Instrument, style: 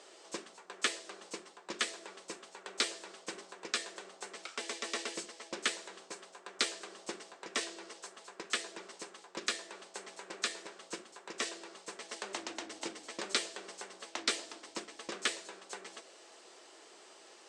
drum kit, rock